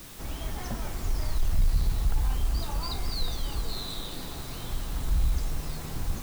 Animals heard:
Rufous-collared Sparrow